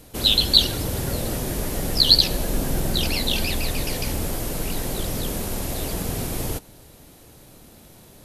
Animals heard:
Eurasian Skylark, Hawaii Amakihi